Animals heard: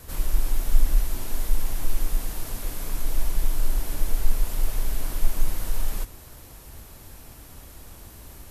White-crowned Sparrow